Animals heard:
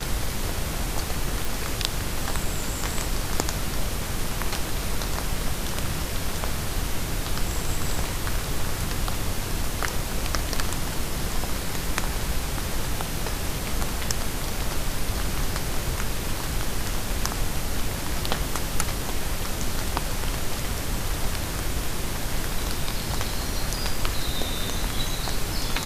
Golden-crowned Kinglet, Winter Wren